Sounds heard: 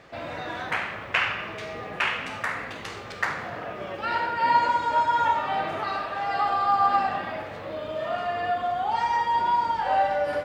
cheering, shout, human group actions, human voice